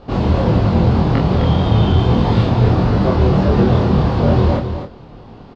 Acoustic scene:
subway